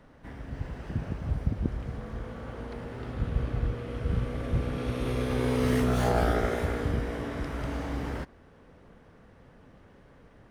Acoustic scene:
street